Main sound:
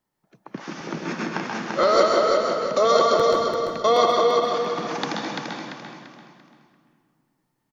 cough